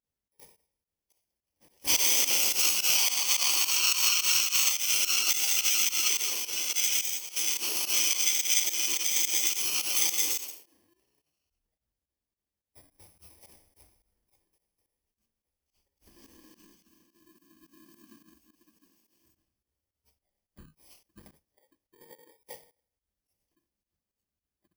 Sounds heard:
light switch, running water, vacuum cleaner